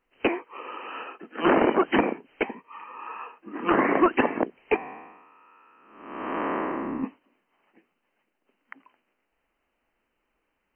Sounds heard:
cough, respiratory sounds